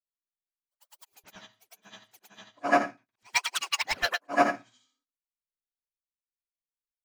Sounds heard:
scratching (performance technique), musical instrument, music